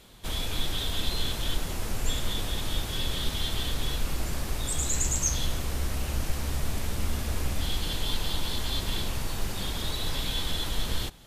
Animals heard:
Black-capped Chickadee, Eastern Wood pewee